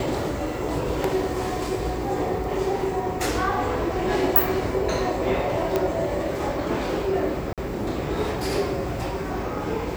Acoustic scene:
elevator